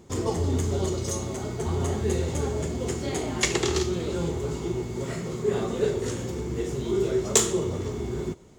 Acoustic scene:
cafe